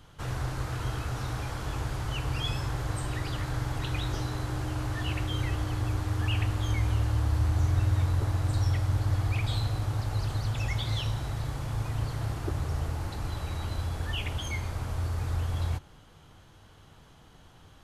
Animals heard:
Black-capped Chickadee, Gray Catbird, Yellow Warbler